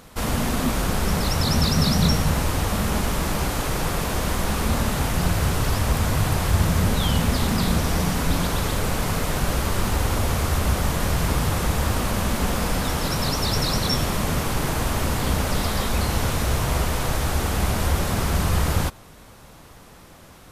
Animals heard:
Fox Sparrow, MacGillivray's Warbler